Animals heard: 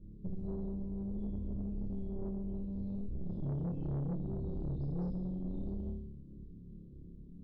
Apapane, Iiwi, Red-billed Leiothrix